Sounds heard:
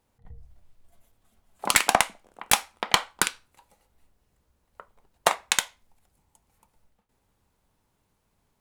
crushing